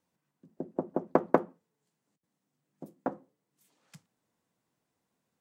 Knock on Door
door, Knocking, wooden, wood, knuckles, Knock, soft, finger